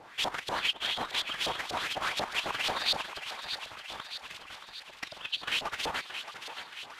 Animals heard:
Red-eyed Vireo